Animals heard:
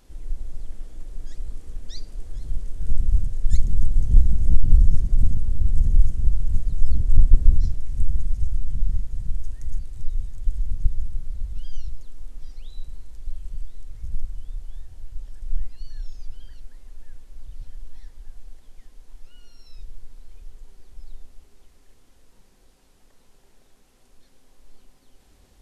Chinese Hwamei, Hawaii Amakihi, Hawaiian Hawk